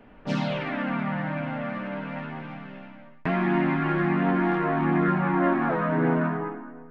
nice wave
i was fiddling around with an analog synth that went into a peavey km50 keyboard amp and i made this sound
it has loads of pitch editing giving it the house-ey feel to it and i think it was an fmaj5/9 chord with extra 6ths and 4ths
and this one is just a bit longer than the other one
techno, house